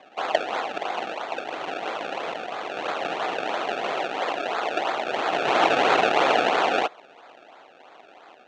High tide on the beach, with moderately gentle waves and surf occasionally hitting the rocks and pebbles. Recorded on location at Long Rock Beach, near Penzance, Cornwall in England
beach, ocean, sea, sea-shore, surf, tide, water, waves